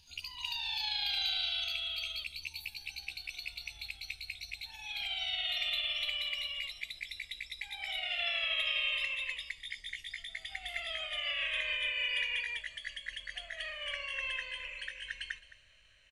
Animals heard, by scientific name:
Leptodactylus podicipinus, Physalaemus albonotatus